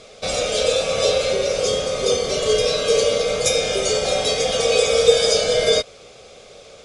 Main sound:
cow moo